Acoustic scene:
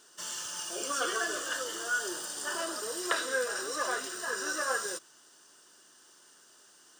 restaurant